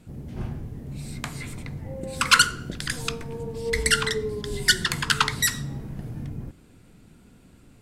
Marker on a white board
squeaking, marker, white-board, office